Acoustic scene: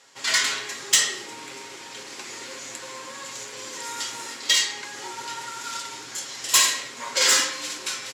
restaurant